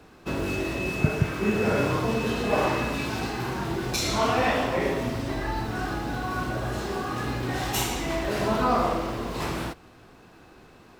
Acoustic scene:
cafe